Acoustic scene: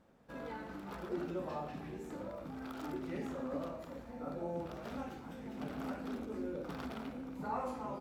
cafe